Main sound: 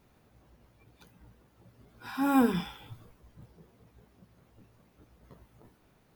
sigh